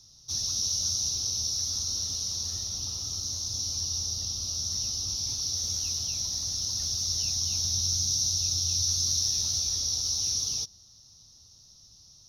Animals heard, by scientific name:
Magicicada cassini